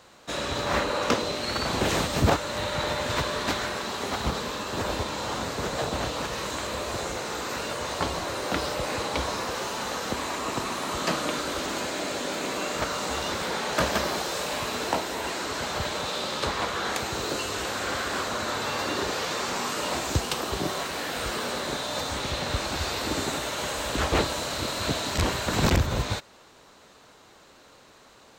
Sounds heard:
footsteps, vacuum cleaner